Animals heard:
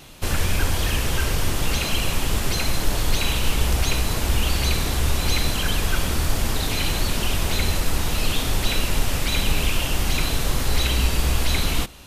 American Robin, Eastern Wood pewee, Red-eyed Vireo